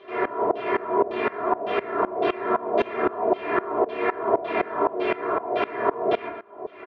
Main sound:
fan